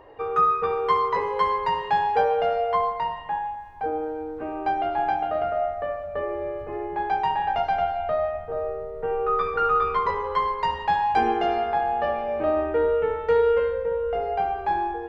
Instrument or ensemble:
solo piano